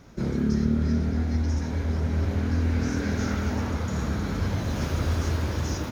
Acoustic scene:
street